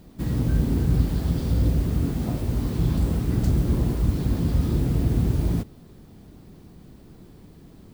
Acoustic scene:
residential area